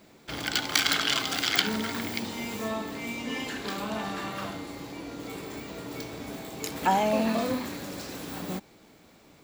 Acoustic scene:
cafe